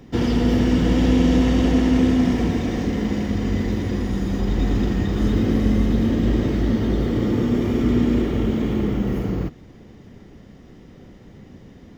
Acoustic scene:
street